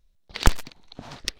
Contact mics handling noise 01
Some interesting handling noises on my contact mics.
contact-mic, handling, piezo